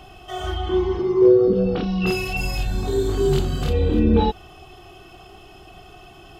Dementia (part 2)
Part 2 of a dark ambient composition created using my Korg Triton.
ADPP, ambiance, ambient, atmosphere, atonal, background, creepy, dark, drama, electronic, experimental, haunted, horror, music, noise, scary, science-fiction, sci-fi, sinister, spooky, suspense, thriller, weird